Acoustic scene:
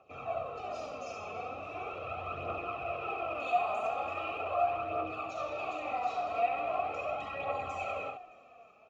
subway station